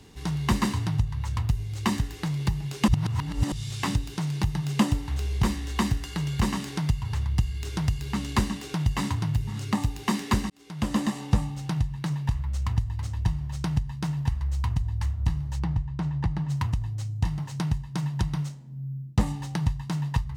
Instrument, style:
drum kit, latin